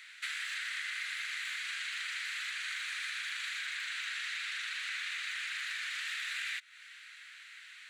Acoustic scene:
street